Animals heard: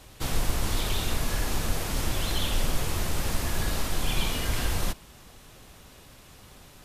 Red-eyed Vireo, Wood Thrush